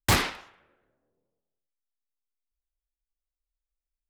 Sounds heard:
gunshot and gunfire, explosion